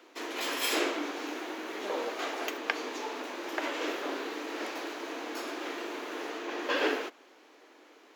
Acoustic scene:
restaurant